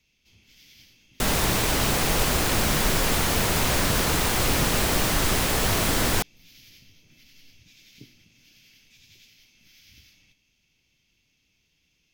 Distant fireworks in the South
Recording on July 4th of distant fireworks in Georgia. The sounds of summer (Katydids, Cicadas) mix with the sound of explosions.
america, cicadas, explosions, fireworks, georgia, july, katydids, south, zoom